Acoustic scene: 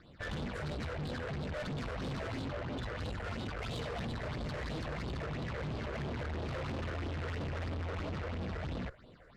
street